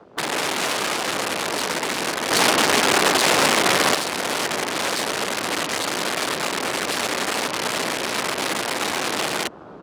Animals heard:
Least Flycatcher